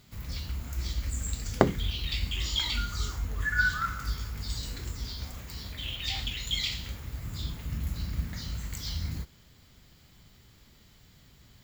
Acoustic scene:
park